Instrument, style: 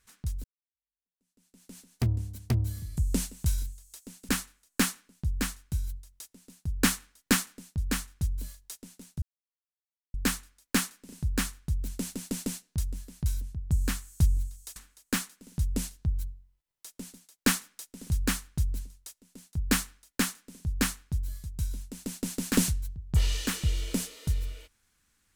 drum kit, funk